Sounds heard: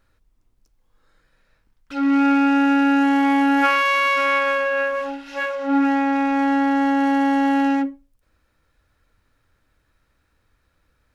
wind instrument and woodwind instrument, musical instrument, music